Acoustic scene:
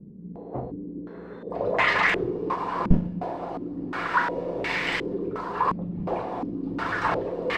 kitchen